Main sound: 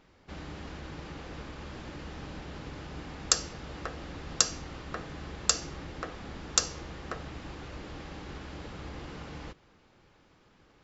valve